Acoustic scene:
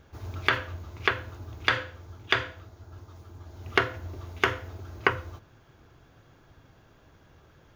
kitchen